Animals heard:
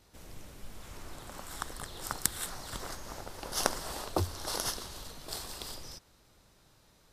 Black-throated Green Warbler, Winter Wren